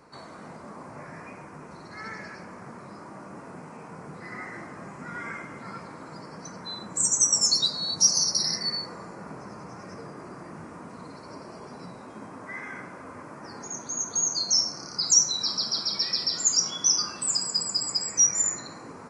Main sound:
bird chirp